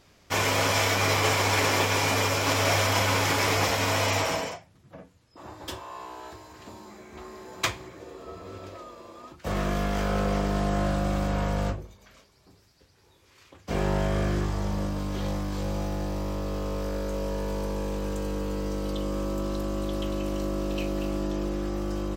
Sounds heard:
coffee machine